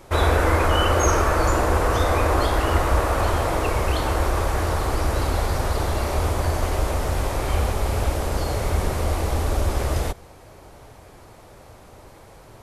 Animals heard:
Gray Catbird